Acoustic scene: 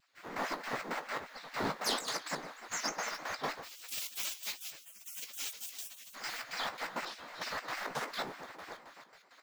park